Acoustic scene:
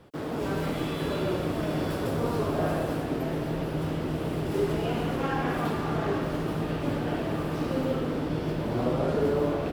subway station